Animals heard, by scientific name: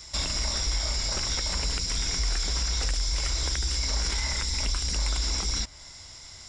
Boana albopunctata, Boana lundii, Dendropsophus cruzi